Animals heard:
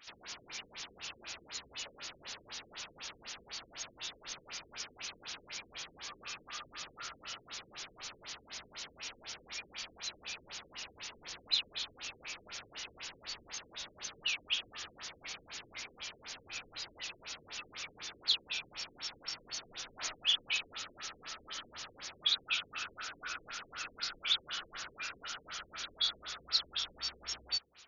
American Crow, American Robin, Black-throated Green Warbler, Blue-headed Vireo, Red-eyed Vireo, Song Sparrow